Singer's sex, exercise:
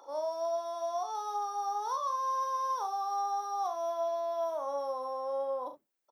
female, arpeggios